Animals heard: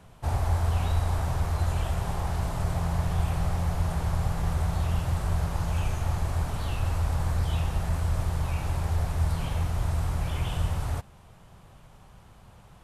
Red-eyed Vireo